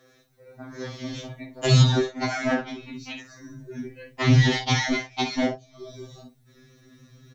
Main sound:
cough